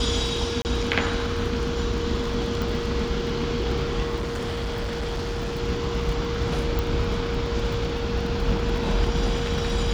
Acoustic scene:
residential area